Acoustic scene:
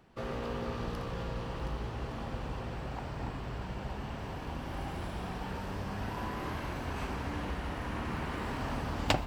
street